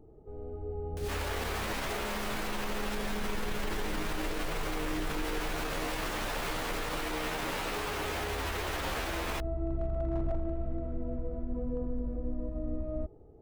A tense combination of synthesised choral and orchestral sounds.